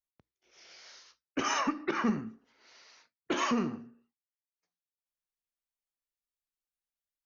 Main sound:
cough